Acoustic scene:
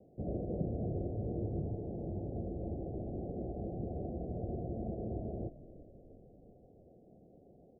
subway